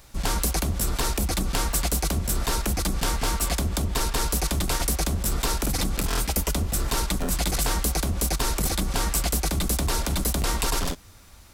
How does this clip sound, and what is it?
processed acidized loop
dnb, idm, processed